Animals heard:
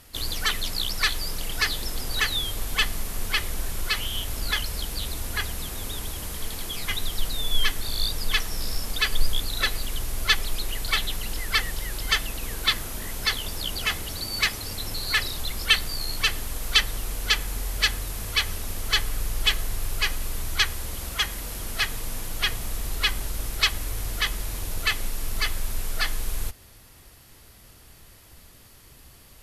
Erckel's Francolin, Eurasian Skylark